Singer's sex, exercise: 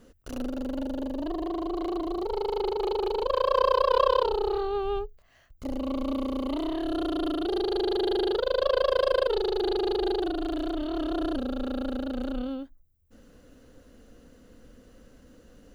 female, arpeggios